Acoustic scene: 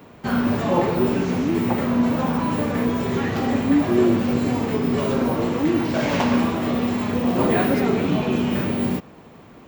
cafe